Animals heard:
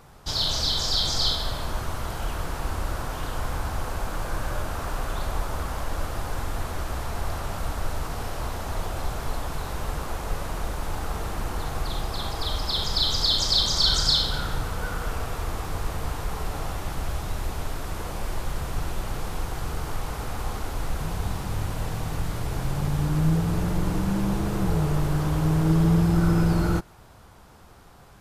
Black-throated Green Warbler, Ovenbird, Red-eyed Vireo